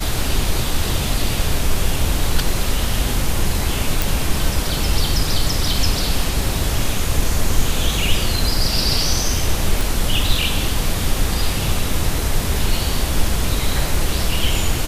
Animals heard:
Black-throated Blue Warbler, Brown Creeper, Ovenbird, Red-eyed Vireo